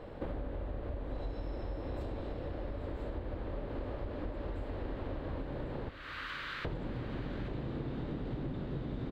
chicago subway
Binaural recording of a subway train going by from right to left.